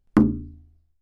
a knock on a wooden door